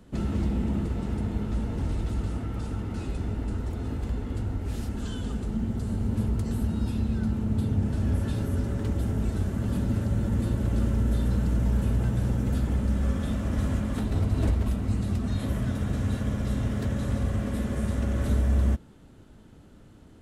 INT. TOURIST BUS
The interior of a tourist bus driving down a highway. There a few bumps in the road.